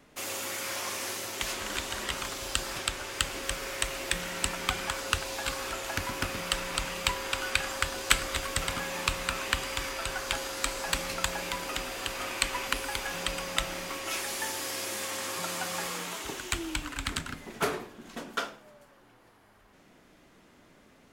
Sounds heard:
keyboard typing, phone ringing, vacuum cleaner